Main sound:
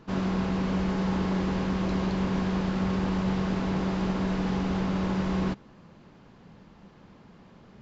pump